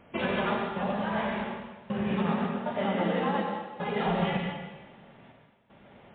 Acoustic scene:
crowded indoor